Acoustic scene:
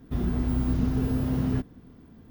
bus